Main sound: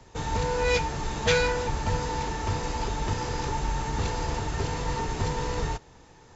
slide rail